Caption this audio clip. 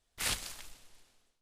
Hitting a small bush with a flashlight.
foliage, leaves, slap, rustle, bush, stereo, impact, hit